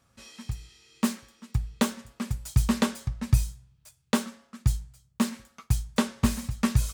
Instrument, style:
drum kit, funk